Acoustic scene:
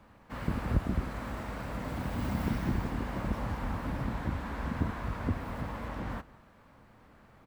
street